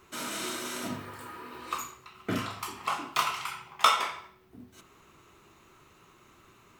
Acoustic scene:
restroom